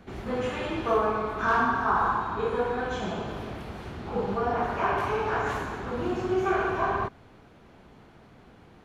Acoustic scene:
subway station